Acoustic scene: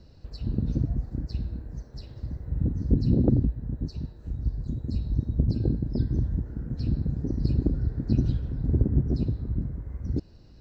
residential area